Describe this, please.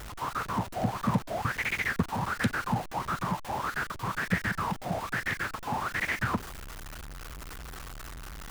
This is a sound effect I made by messing around in Garage Band. It started out with a sound-effect of me typing, but I played around with the FX and now we have something strange.